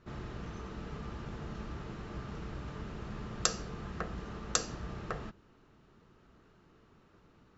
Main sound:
valve